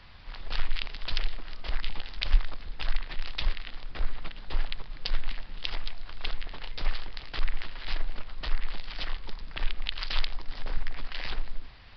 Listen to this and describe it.
Footsteps on gravel
Someone walking on gravel. Recorded with Zoom H1